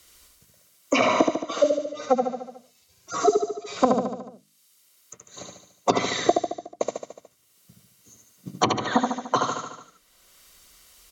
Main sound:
cough